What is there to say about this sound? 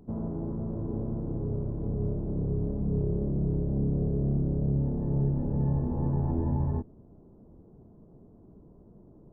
A piece that could be used as a paused video game screen
game, Movie, Sound, SFX, Dark, Design, Film, Video, Magic, Ambient, Free, Cinematic, Atmosphere, Background, Recording, Sound-Effects